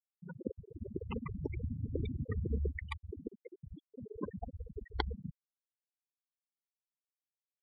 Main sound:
rain